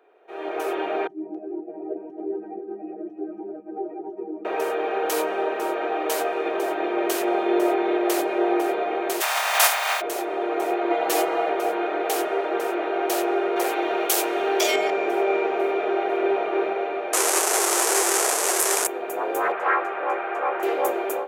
A slightly uplifting ambient loop inspired by Mirror's Edge